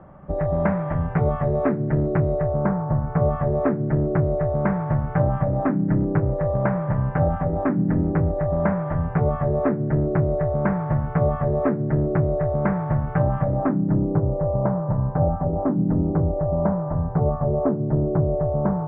8 bit game loop 008 simple mix 1 long 120 bpm
120, 8, 8-bit, 8bit, 8-bits, bass, beat, bit, bpm, drum, electro, electronic, free, game, gameboy, gameloop, gamemusic, loop, loops, mario, music, nintendo, sega, synth